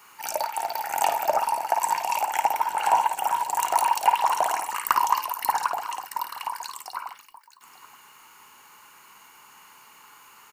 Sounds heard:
fill (with liquid), trickle and dribble, liquid, pour